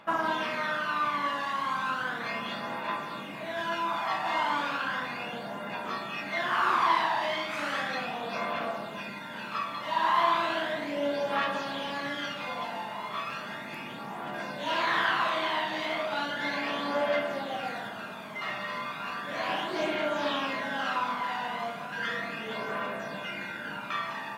20071202.noise.and.fury
Shouting in sample 20071202.walking.shadow (with pan and volume modified) mixed with joyful pealing church bells. I did so because, well... cries triggered my thinking:
'... recorded time,
And all our yesterdays have lighted fools
The way to dusty death. Out, out, brief candle!
Life's but a walking shadow, a poor player
That struts and frets his hour upon the stage
And then is heard no more: it is a tale
Told by an idiot, full of sound and fury,
Signifying nothing